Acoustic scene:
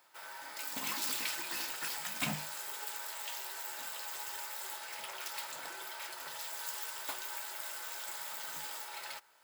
restroom